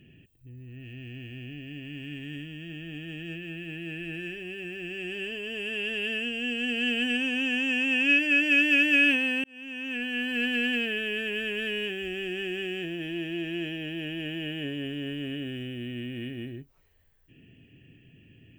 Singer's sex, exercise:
male, scales